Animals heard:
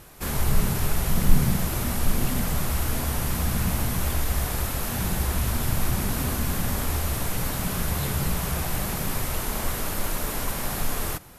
Gray-crowned Rosy-Finch